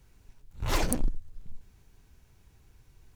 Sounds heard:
zipper (clothing), domestic sounds and home sounds